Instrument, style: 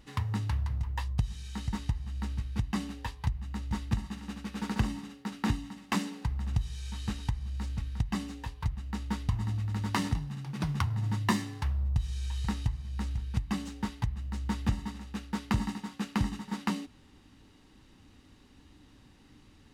drum kit, latin